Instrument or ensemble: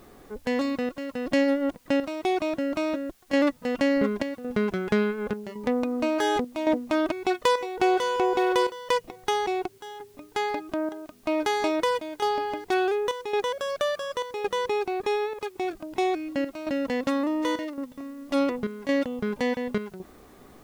acoustic guitar